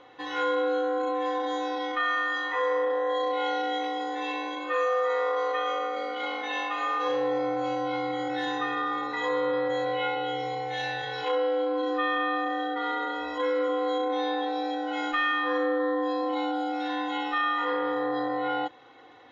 church ringing
church bell in Naro-Fominsk (Russia)